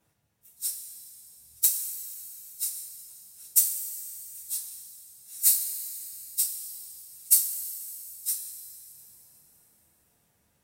Salsa Eggs - Green Egg (raw)
These are unedited multihit rhythm eggs, and unfortunately the recording is a tad noisy.
latin, multi-hit, percussion